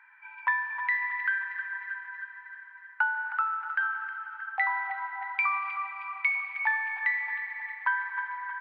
a delicate melody
A random melody played on a Rhodes piano, transformed somewhat to sound like a music box.
creepy, children, piano, music-box, ambient, musicbox, rhodes, atmosphere